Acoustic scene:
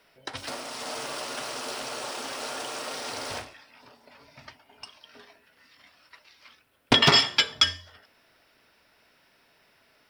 kitchen